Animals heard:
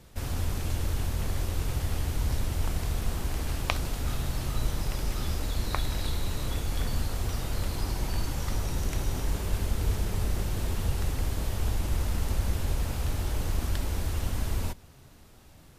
Winter Wren